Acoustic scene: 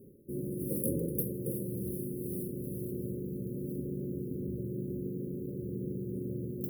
restroom